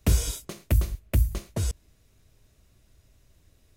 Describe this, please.
140 break beat drum loop 3
140 bpm break beat drum loop
bpm, break-beat, 140, dubstep, drum-loop